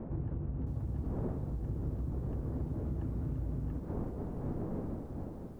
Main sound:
car